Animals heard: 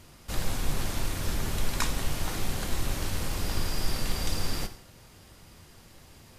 Dark-eyed Junco